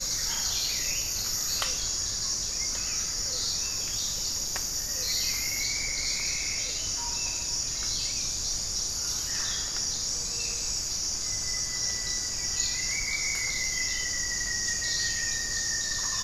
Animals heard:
Hauxwell's Thrush, Plumbeous Antbird, Rufous-fronted Antthrush, Russet-backed Oropendola